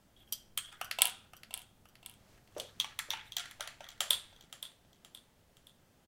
stirring cup
Stirring my coffee. Recorded with the Zoom H2 Handy Recorder, normalized in Audacity.